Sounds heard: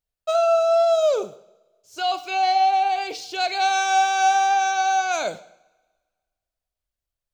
yell, shout, human voice